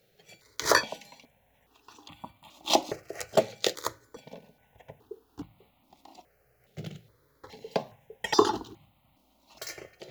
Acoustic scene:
kitchen